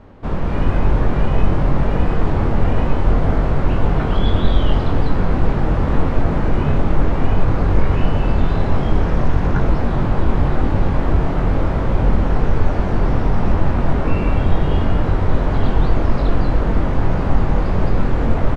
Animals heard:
Canada Warbler, Nashville Warbler, Northern Parula, Olive-sided Flycatcher, Red-breasted Nuthatch, Swainson's Thrush